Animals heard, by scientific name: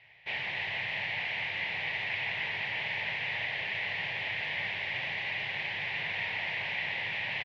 Chorthippus biguttulus